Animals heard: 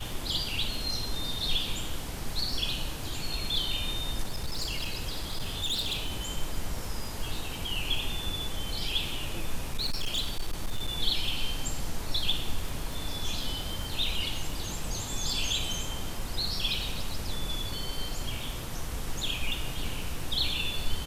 Black-and-white Warbler, Black-capped Chickadee, Chestnut-sided Warbler, Ovenbird, Red-eyed Vireo